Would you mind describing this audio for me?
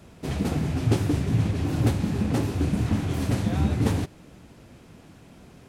batucada cercana
trompetas
canto por el león
1..2..3.. educación! educación!